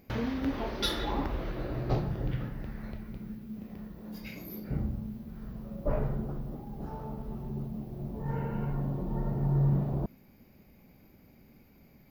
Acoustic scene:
elevator